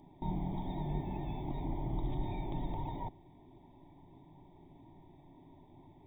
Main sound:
mosquito